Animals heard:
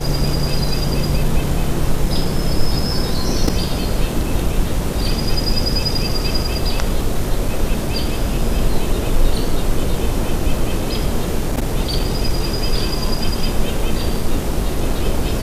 Black-throated Green Warbler, Dark-eyed Junco, Hairy Woodpecker, Red-breasted Nuthatch, Yellow-rumped Warbler